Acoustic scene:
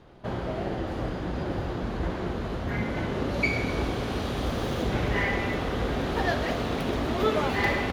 subway station